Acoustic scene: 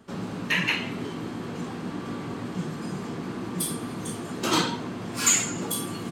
cafe